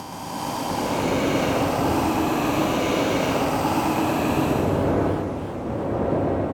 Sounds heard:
chewing and mastication